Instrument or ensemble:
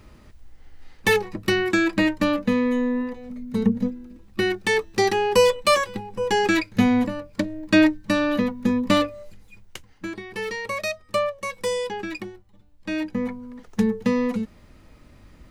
acoustic guitar